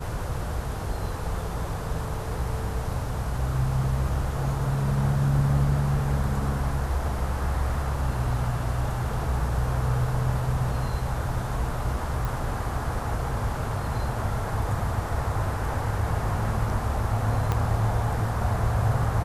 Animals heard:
Black-capped Chickadee